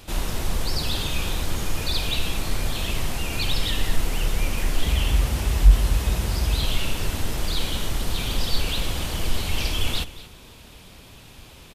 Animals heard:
Red-eyed Vireo, Rose-breasted Grosbeak